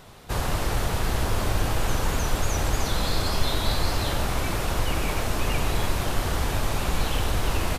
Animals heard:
American Robin, Black-and-white Warbler, Common Yellowthroat, Eastern Wood pewee